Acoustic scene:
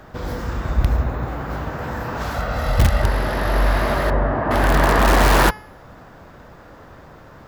residential area